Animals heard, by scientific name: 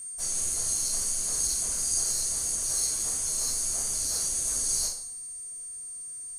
Boana faber